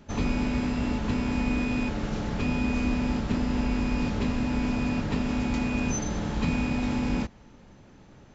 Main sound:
slide rail